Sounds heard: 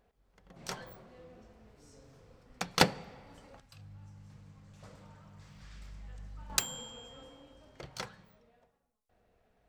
microwave oven, bell, domestic sounds and home sounds